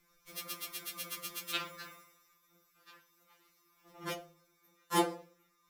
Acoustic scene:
kitchen